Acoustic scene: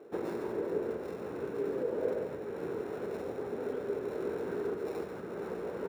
residential area